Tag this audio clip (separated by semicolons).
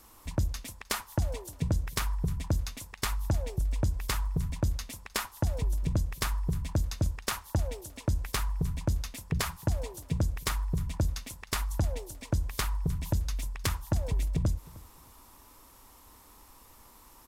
beat; bpm; drums; electronic; rhythm